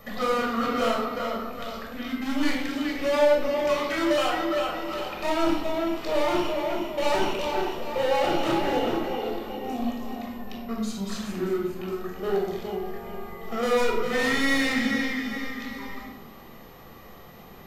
Help me horror cry
help me cry of desperation by a person being bothered by demons and mental torment by wife did the verbal cry and a tri mix of her voice at three pitches as the demons with water dripping recorded in my kitchen sink with hand held mic on my laptop. I find doing my own sounds are much easier than doing video productions and it is a lot of fun.
cry, demons, desperate, erie, help, horror, me, moan, moaning, monster, person, torment